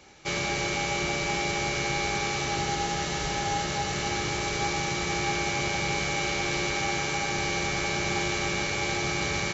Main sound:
pump